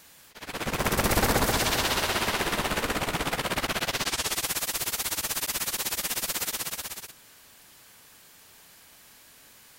Helicopter passing by
Noisy rattling that sounds like a helicopter flying by.
Created using Chiptone by clicking the randomize button.
sound-design, sfx, noise, effect, fx, Chiptone, retro, video-game, soundeffect, digital, pinball, arcade, electronic